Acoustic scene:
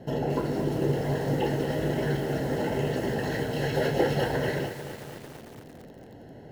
restroom